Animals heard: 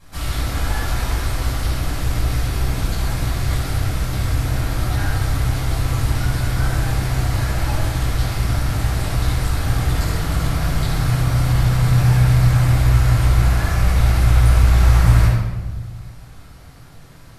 unidentified bird